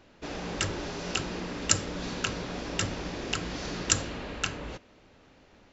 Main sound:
valve